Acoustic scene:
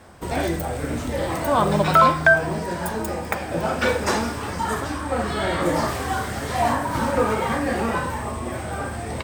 restaurant